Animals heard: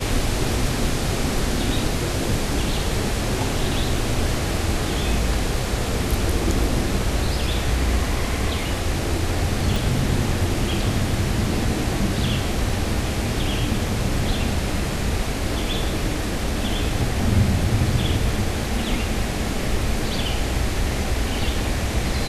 Red-eyed Vireo